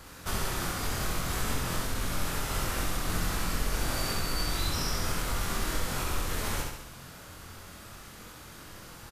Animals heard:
Black-throated Green Warbler, Mourning Dove